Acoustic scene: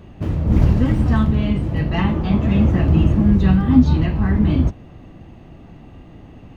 bus